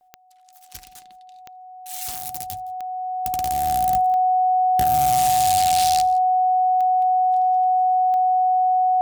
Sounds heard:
packing tape and duct tape, domestic sounds and home sounds